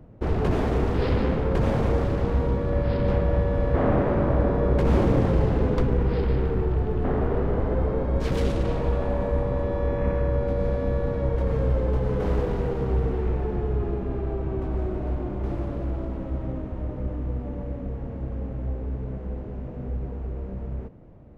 Air Raid Soundscape
raid, cater, soundscape, air, siren, bombing, attack, planes